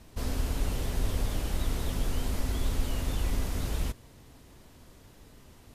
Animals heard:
Purple Finch